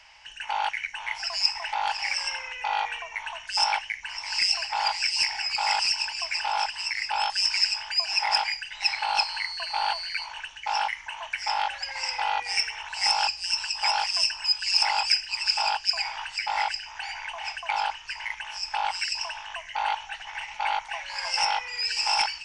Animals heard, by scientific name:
Dendropsophus minutus, Elachistocleis matogrosso, Leptodactylus podicipinus, Physalaemus albonotatus, Physalaemus nattereri, Pithecopus azureus, Scinax fuscovarius